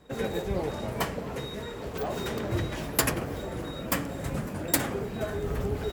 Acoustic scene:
subway station